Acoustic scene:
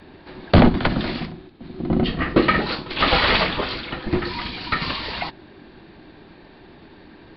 kitchen